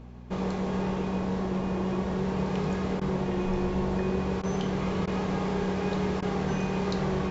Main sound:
pump